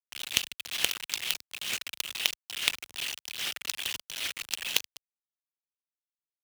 I use a lot of cable covers to protect various cables in my house. They make a rather interesting bone rattling sound.